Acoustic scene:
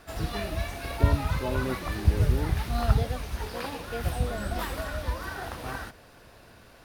park